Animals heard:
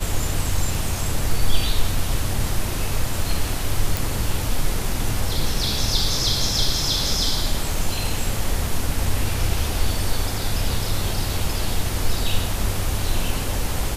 Black-throated Green Warbler, Blackburnian Warbler, Ovenbird, Red-eyed Vireo